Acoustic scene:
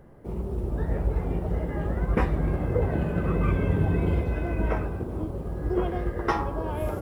residential area